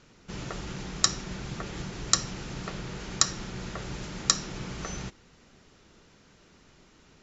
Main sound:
valve